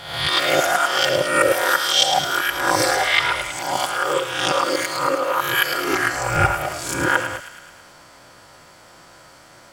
squishy flesh thingy seamless
a seamless, loopable, squishy, fleshy, gross sound
gore, stirring, flesh, loopable, slime, wet, gurgle, squishy, gross, sticky, seamless, loop, squish, squelch